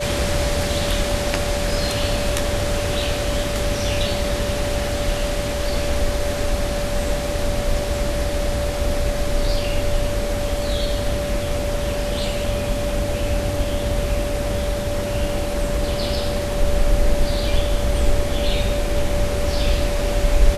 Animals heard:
Red-eyed Vireo